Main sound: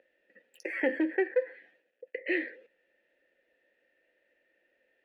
laughter